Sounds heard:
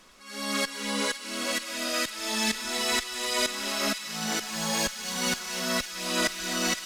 keyboard (musical), musical instrument, music